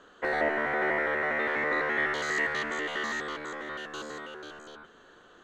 night in gale
remix of reinsamba's sweet nightingale...just some choice destructive fx and a light compression..
birdsong, processed, nightingale